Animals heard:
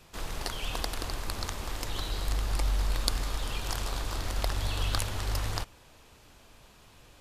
Red-eyed Vireo